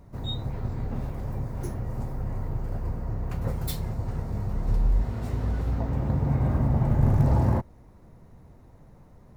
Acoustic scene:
bus